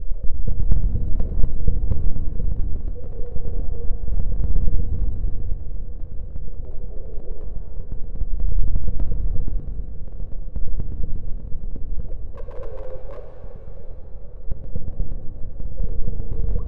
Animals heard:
Hawaiian Petrel